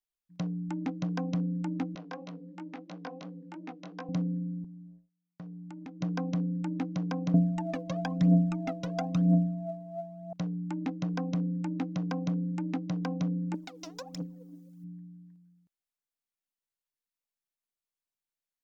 maadal-solution-jhyaaure
Maadal beats played at 96 bpm with the following sequence: dhing, silence, taang, taak, dhing, naa. 4 times repetitions in 32/16 time signature. It probably matches with Jhyaaure beats, by name.
maadal, Jhyaaure, beats